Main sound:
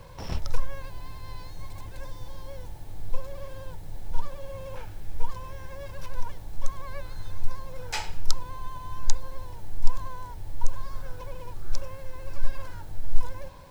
mosquito